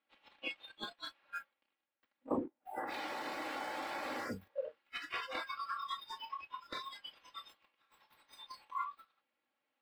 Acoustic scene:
restroom